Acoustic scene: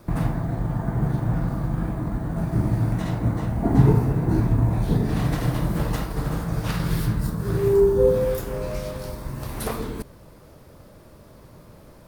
elevator